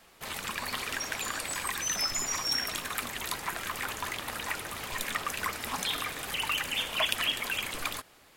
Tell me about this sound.
Texture of Water
A close perspective of a flowing stream with some birds in the background.
Australia, nature